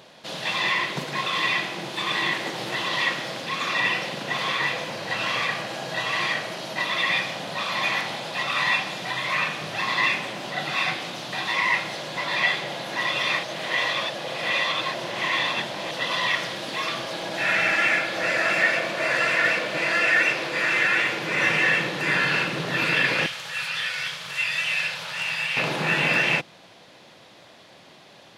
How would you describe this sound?
Starlings loudspeaker - Ciampino
Ciampino Airport: a moment of relative quiet, the noise of people walking and trolley on the asphalt. Suddenly attacks a loudspeaker with an hilarious series of verses of various birds at high volume. Recorded with a Zoom H4n.
Aeroporto di Ciampino: un momento di relativa quiete, persone che camminano e rumore dei trolley sull'asfalto. Improvvisamente attacca un altoparlante con una serie esilarante di versi di vari uccelli ad alto volume. Registrato con uno Zoom H4n.
public-address, field-recording